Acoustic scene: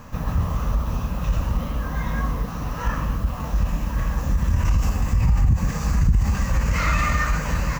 residential area